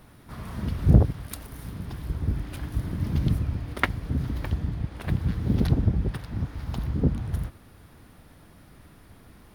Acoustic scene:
residential area